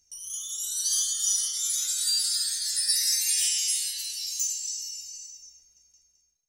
chimes 6sec gliss up
Rising glissando on LP double-row chime tree. Recorded in my closet on Yamaha AW16-G using a cheap Shure mic.